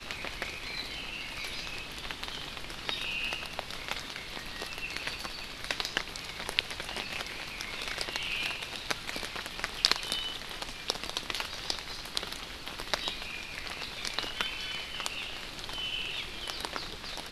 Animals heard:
Apapane, Iiwi, Omao, Red-billed Leiothrix